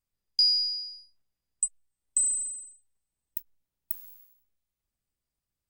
metallic synth cymbals
analog, poly